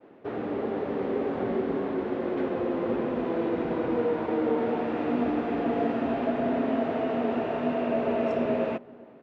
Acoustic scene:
subway station